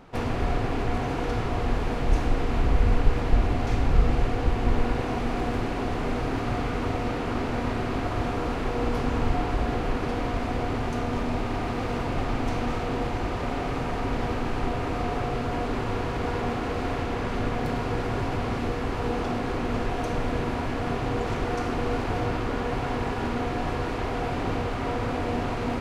birmingham-aston-canal-extractor-fan
UK Birmingham canal between ICC and Aston, large factory with very powerful extractor fan exhaust from roof running in foreground. Air flow noise superimposed on fan motor drone with some phasing.
H2 Zoom front mic with wind shield, hand held, some wind noise, worse towards end, missed the foreground fan switch off.